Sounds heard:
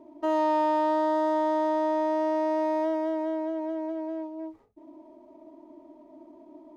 wind instrument and woodwind instrument, musical instrument, music